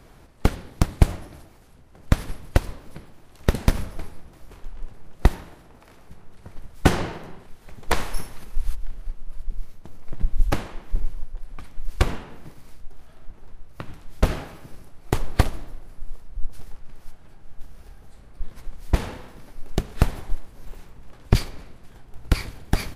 CLARKS Punch Hits body blows around the room
natural sounding bassy body blows and falls.
hit, impact, punch, thud